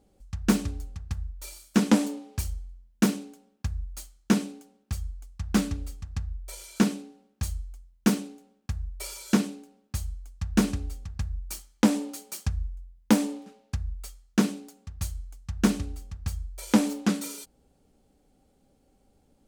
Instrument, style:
drum kit, funk